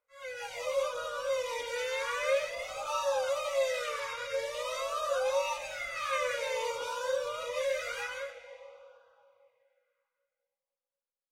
An effected violin.
fx, violin